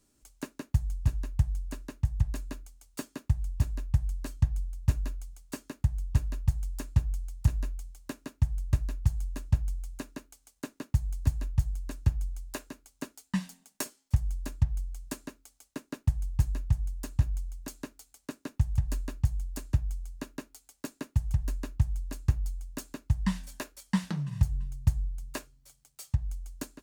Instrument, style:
drum kit, afrobeat